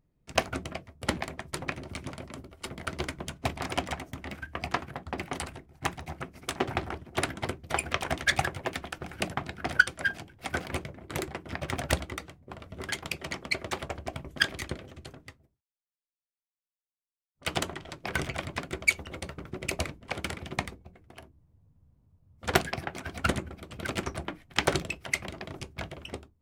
door knob rattling wood door
wood, door, knob, rattling